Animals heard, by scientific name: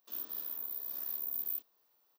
Allonemobius allardi